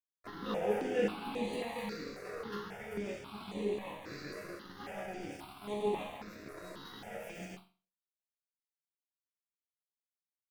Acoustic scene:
subway station